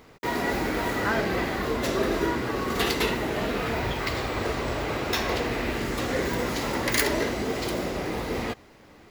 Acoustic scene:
crowded indoor